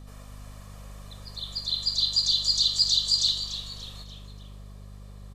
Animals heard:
Ovenbird